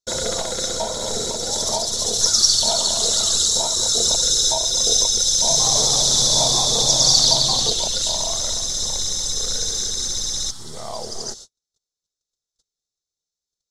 Vocal Experiment & Bird Sounds #2
Two rather strange tracks featuring looped and modified vocals (mine) and bird sounds. All sounds recorded and processed by myself.
abstract, ambient, bird, creepy, drone, effect, experimental, sounds, strange, vocal, weird